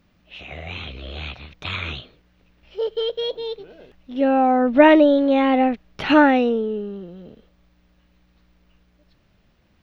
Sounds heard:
child speech and kid speaking, speech, human voice